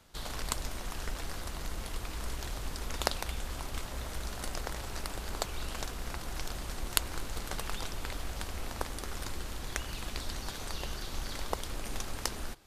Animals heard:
Ovenbird, Red-eyed Vireo